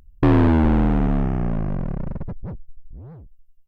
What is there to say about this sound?
Vermona DRUM 11
From the Drum 1 Channel of the Vermona DRM 1 Analog Drum Synthesizer
1, Analog, DRM, Sample, Vermona